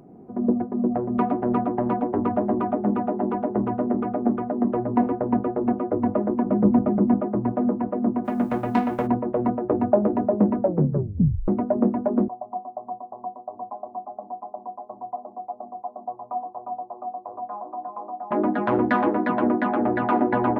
Acid modulation
session, jam, ableton, acid, synth, electronic, rhythmic